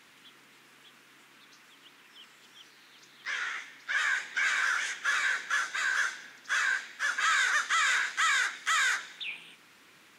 ANML M Ext Crow Calls Single1
More crows in my Los Angeles neighborhood.
Recorded with: Sanken CS-1e, Sound Devices 702t
birds, city, crow, field-recording, wildlife